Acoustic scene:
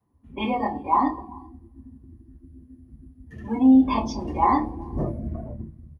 elevator